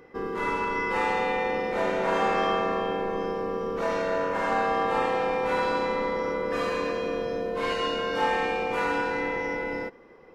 bells jerusalem
Evening recording with ambient crickets and other background noises.
ambient, bells, carillon, church, field-recording